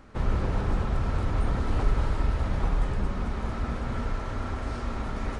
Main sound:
sneeze